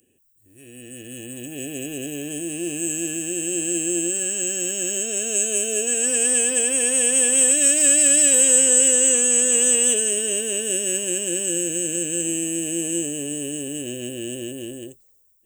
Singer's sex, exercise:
male, scales